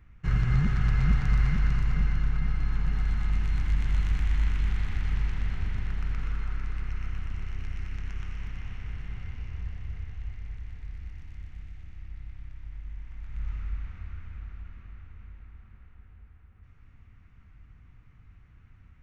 synthesised ambience001
An ambient drone created with a combination of Native Instruments Massive and some processing of drum samples. My first ever attempt at making ambience.
ambience, creepy, dark, delay, drone, mono, processed, reverb, synthesis, synthesised, synthesized